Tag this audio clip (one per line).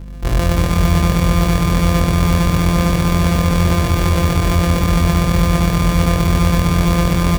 roll
corpus
dance
techno
bass